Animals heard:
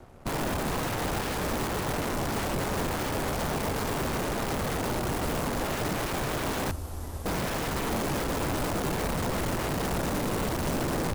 Canada Goose